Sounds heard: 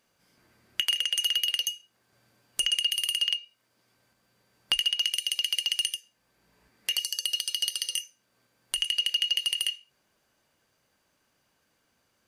chink and clink, glass